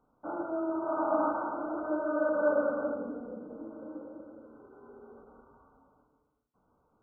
Hell screams
Spooky screams from Hades. Hey! It’s where sinners get roasted! Sample generated via computer synthesis.
Hell, Voices, Screams, Sci-Fi, Strange, Spooky, Creepy